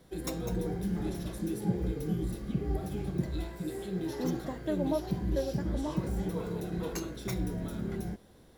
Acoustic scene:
restaurant